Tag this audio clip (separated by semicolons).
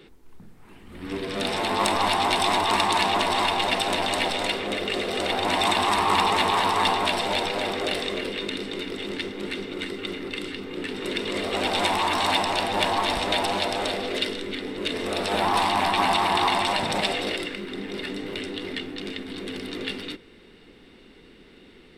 rubber; blades; fan; bullroarer; band; air; turbine; propeller; rotate; rotor